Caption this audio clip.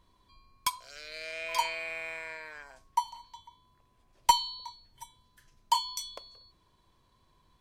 Sound of a cow with bell made with a cow sound toy and agogo bells.